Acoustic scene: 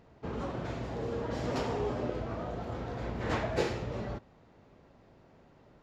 crowded indoor